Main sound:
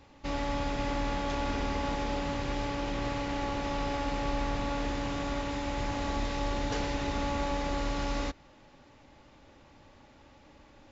fan